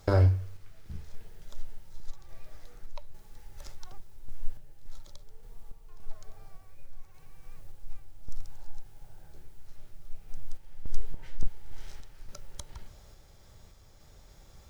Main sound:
mosquito